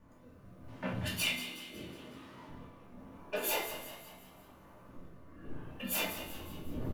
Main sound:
sneeze